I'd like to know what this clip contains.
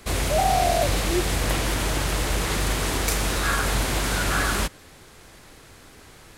gentle breeze 3
Gentle Breeze
All the best.
Dharmendra Chakrasali
Field-Recording, Farm, Atmosphere